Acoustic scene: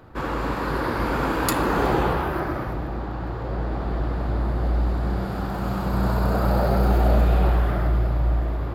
street